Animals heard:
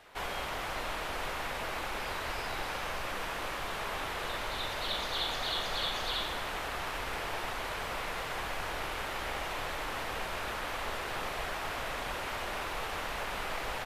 Black-throated Blue Warbler, Ovenbird